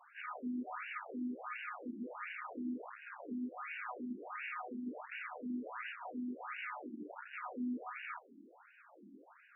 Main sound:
slide rail